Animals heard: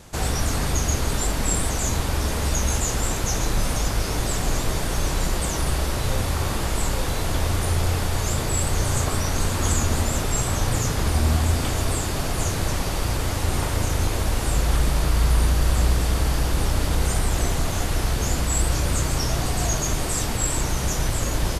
Chestnut-capped Brushfinch